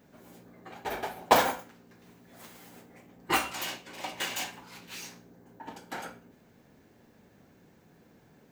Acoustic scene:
kitchen